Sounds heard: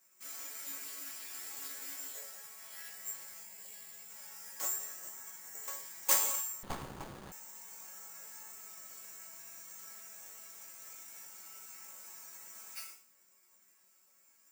microwave, running water, window open close